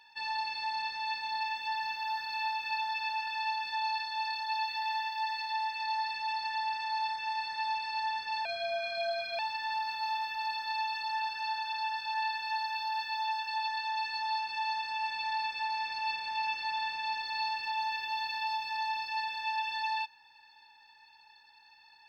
LAYERS 005 - Heavy Water Space Ambience - A7
LAYERS 005 - Heavy Water Space Ambience is an extensive multisample package containing 97 samples covering C0 till C8. The key name is included in the sample name. The sound of Heavy Water Space Ambience is all in the name: an intergalactic watery space soundscape that can be played as a PAD sound in your favourite sampler. It was created using NI Kontakt 3 as well as some soft synths within Cubase and a lot of convolution (Voxengo's Pristine Space is my favourite) and other reverbs.
drone, water, pad, artificial, space, multisample, soundscape